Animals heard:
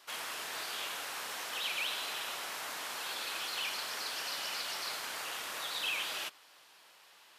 Ovenbird, Red-eyed Vireo